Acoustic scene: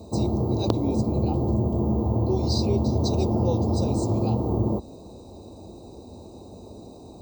car